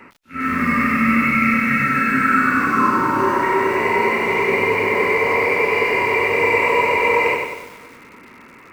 deep insane laugh
evil and mad laugh
dark, deep, evil, fear, gothic, horror, human, insane, laugh, laughter, mad, man, psychotic, scary, suspense, terrifying, terror, threatening, thrill